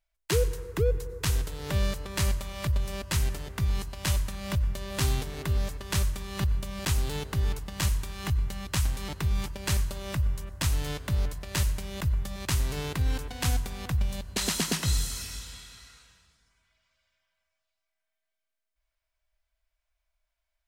Intro theme for Jace Atkins.
Intro, funny, heroic, silly, superhero, theme